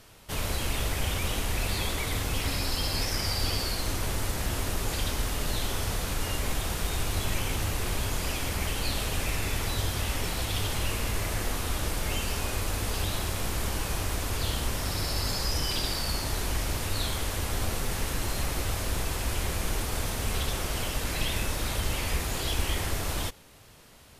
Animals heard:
Black-headed Grosbeak, Cassin's Vireo, Orange-crowned Warbler, Western Tanager